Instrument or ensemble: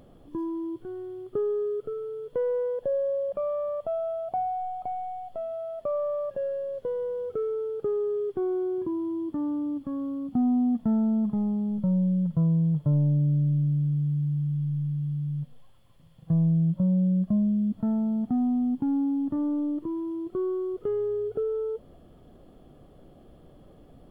electric guitar